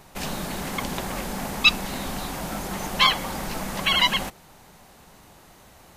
coot.waterfowl.marsh
waterfowl (coot) / focha
andalucia, birds, field-recording, nature, south-spain